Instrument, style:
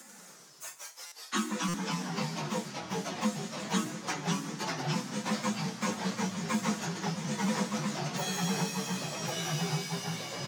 drum kit, hiphop